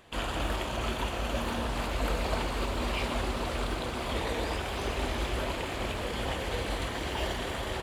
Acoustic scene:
park